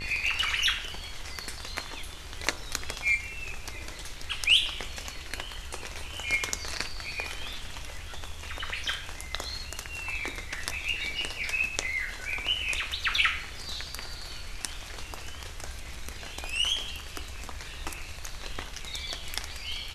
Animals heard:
Hawaii Akepa, Iiwi, Omao, Red-billed Leiothrix